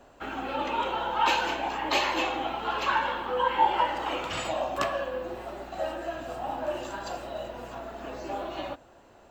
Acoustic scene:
cafe